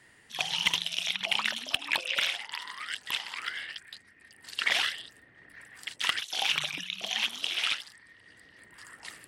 Hydrophone pond phaser effect
Hydrophone recording from a pond with a phaser effect
Hydrophone, phaser